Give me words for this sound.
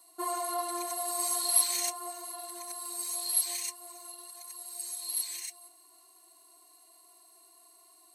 A very dark and brooding multi-sampled synth pad. Evolving and spacey. Each file is named with the root note you should use in a sampler.
ambient, dark, granular, multi-sample, multisample, synth